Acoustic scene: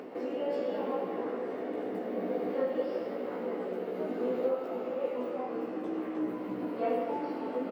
subway station